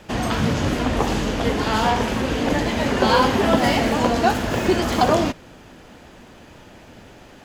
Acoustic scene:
crowded indoor